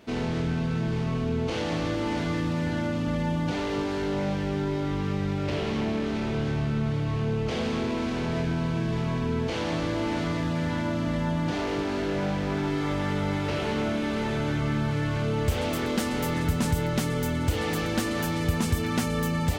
Epic Finale (loop)
cinematic, dynamic, epic, finale, free, game, heroic, loop, music, orchestral, soundtrack, sountracks